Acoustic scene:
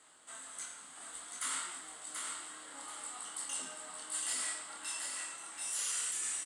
cafe